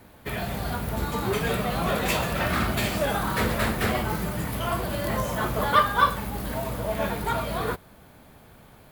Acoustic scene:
crowded indoor